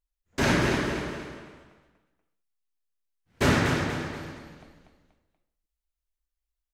door kick public bathroom door hit open slam echo
hit, slam, door, kick, bathroom, public, open